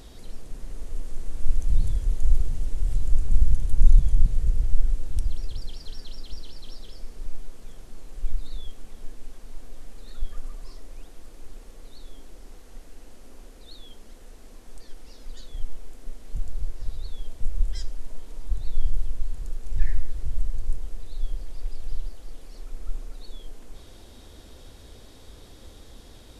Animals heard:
Hawaii Amakihi, Wild Turkey